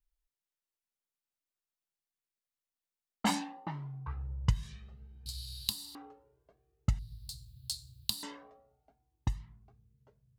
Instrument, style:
drum kit, rock